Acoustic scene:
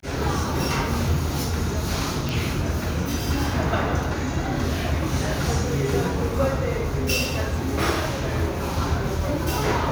restaurant